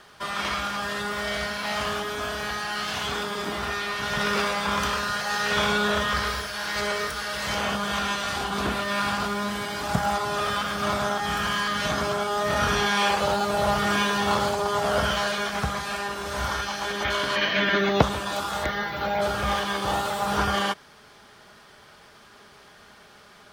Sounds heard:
vacuum cleaner